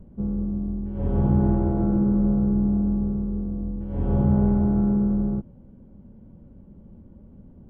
Dark Bells
sound-design, bells